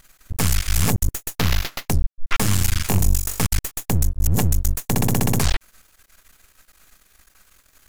Glitch Loop
bpm, dubstep, glitch, house, snare